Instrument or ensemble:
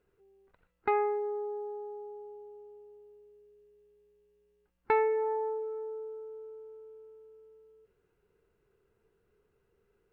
electric guitar